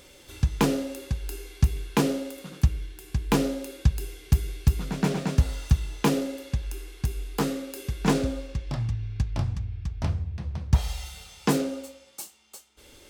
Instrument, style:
drum kit, rock